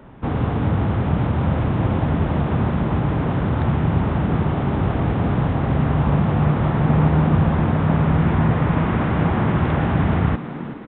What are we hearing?
Ambience City Quiet Night Air Tone
general-noise, atmo, airtone, night, white-noise, city, ambience, tone, atmos, ambient, atmospheric, background-sound, soundscape, background, air